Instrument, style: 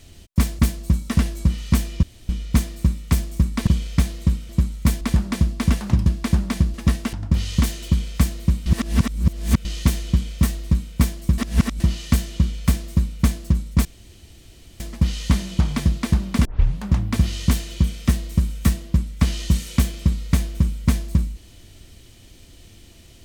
drum kit, jazz